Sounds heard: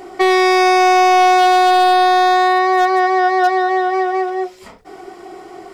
wind instrument and woodwind instrument, musical instrument, music